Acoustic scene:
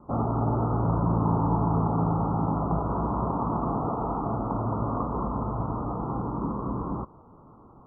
residential area